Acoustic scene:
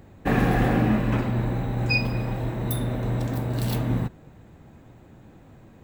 elevator